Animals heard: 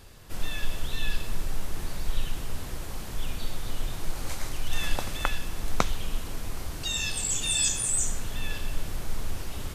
Blackburnian Warbler, Blue Jay, Red-eyed Vireo